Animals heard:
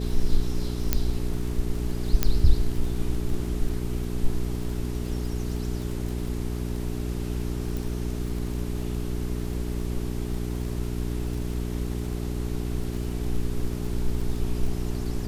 Chestnut-sided Warbler, Mourning Warbler, Ovenbird